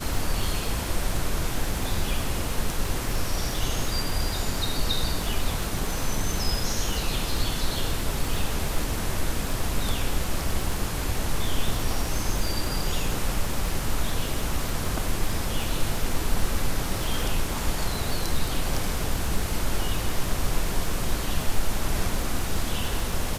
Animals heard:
Black-throated Blue Warbler, Black-throated Green Warbler, Ovenbird, Red-eyed Vireo